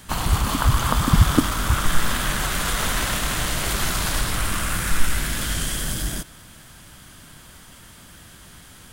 open a can of coke and dropping it onto a glass.
campus-upf, coke